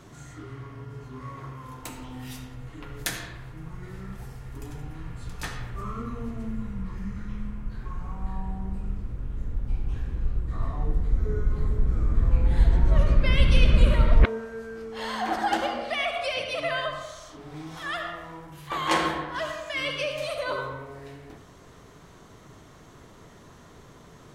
This sound is a mix of others sounds and the male voice is me. made this as a possible soundtrack to a vid I'm thinking of.
11linda (username on here and other websites)
Ashley Eddy (Real name).
336660__chrillz3r__door-metal-opening-and-closing
342566__inspectorj__sewer-soundscape-a
130855__djmastah__cold-cave-a
207861__11linda__lost-confused-hello
216792__klankbeeld__dressmaker-140201-0037
336598__inspectorj__footsteps-concrete-a
364797__11linda__horror-locked-in-scared-female